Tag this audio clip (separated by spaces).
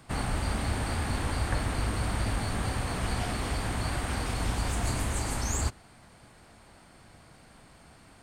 Field Park playground Recording